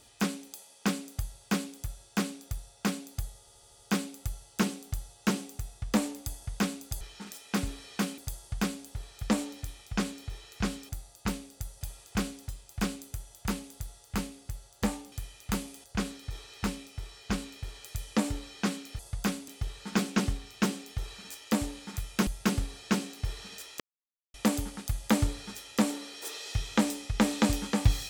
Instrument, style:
drum kit, rock